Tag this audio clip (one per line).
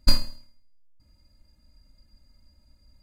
electronic
industrial
percussion
short
stab